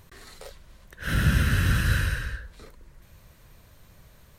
Smoking and letting the smoke out.